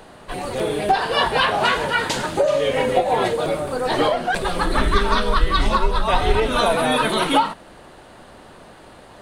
Pub in summer
This pub, tavern is summer outdoor on a pleasure resort near Danube. Enaugh a voatile tribe and these sounds, burble come midnight too.